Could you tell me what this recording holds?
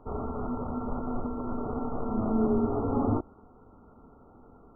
recreating a radio reception sound with alien female voices modulations
exomusicology
"Though musicology is defined as "the historical and scientific study of music," the term is typically applied only to the study of music from the European classical tradition. "Ethnomusicology" is used to describe the study of nonwestern musical traditions and to the comparative study of different musical cultures. The more general term exomusicology (from the greek prefix exo, meaning 'external to' or 'outside of') is more appropriate to the study of nonhuman musical traditions, much as exobiology refers to the study of non-Earth life forms, and exolinguistics to the study of alien languages"
(Sethares)
electronic algorithmic sonic objects
alien-female, exomusicology, radio, rdioastronomy, sonic-objetc